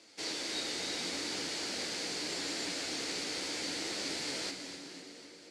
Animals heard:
Golden-crowned Kinglet, Mountain Chickadee